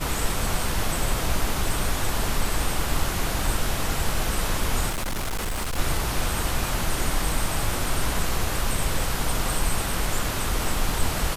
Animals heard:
Golden-crowned Kinglet